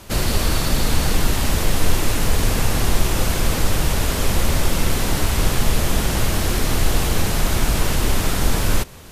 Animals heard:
Pine Warbler